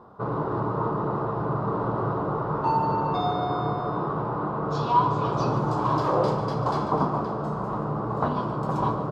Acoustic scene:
elevator